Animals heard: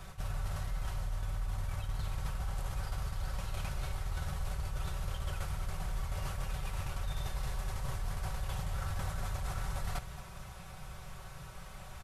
Gray Catbird